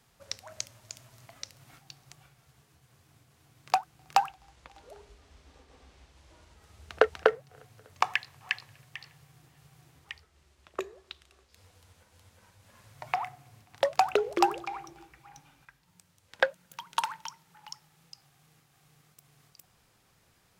A synthesised sound of water drops with reverb.
water, atmosphere, processed, drips, ambience, electronic, drops, synth